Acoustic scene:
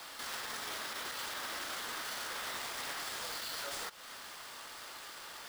residential area